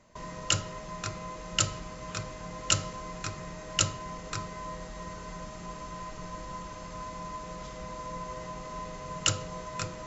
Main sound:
valve